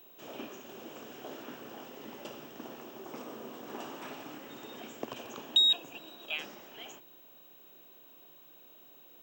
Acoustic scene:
subway station